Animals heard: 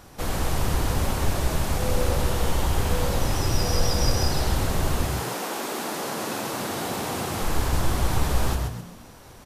Yellow-rumped Warbler